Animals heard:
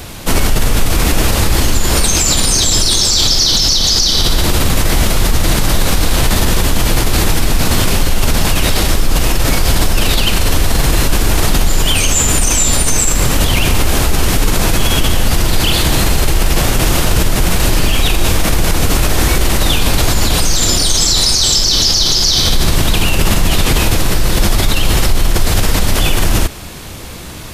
Blackburnian Warbler, Eastern Wood pewee, Ovenbird, Red-eyed Vireo